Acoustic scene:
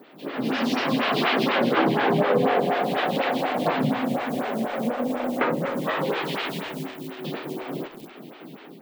elevator